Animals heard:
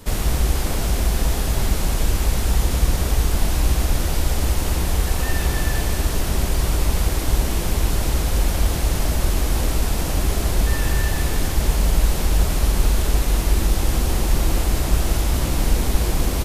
Blue Jay